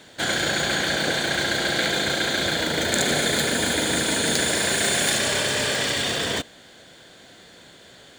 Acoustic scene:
residential area